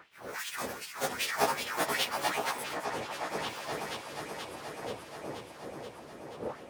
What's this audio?
shake snack
shaking of closed chips bag, Recorded w/ m-audio NOVA condenser microphone.
bag, chips, doritos, envoltura, papas, shake, snack